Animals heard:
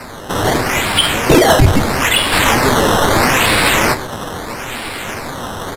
Common Bulbul